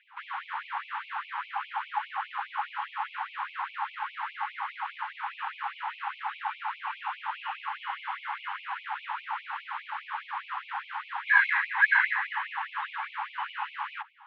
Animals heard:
American Crow, Northern Flicker